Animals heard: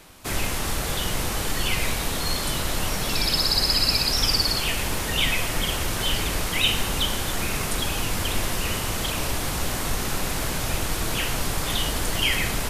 American Robin, Black-headed Grosbeak, Orange-crowned Warbler